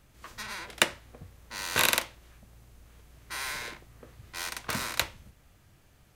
creaky chair
creak, squeak